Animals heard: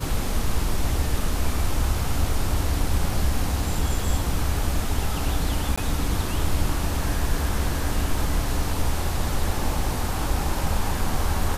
Black-capped Chickadee, Golden-crowned Kinglet, Purple Finch